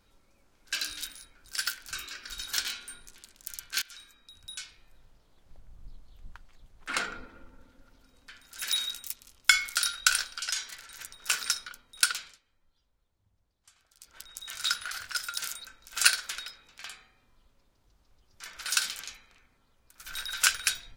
small chain wrap around metal gate bars like locking it various1
small chain wrap around metal gate bars like locking it various
metal, lock, bars, gate, wrap, chain, small